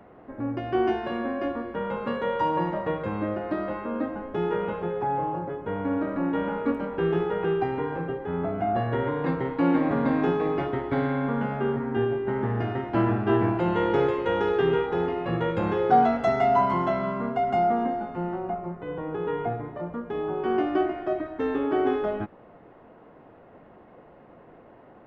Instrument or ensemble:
solo piano